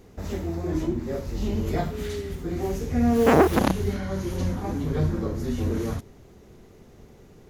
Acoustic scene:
crowded indoor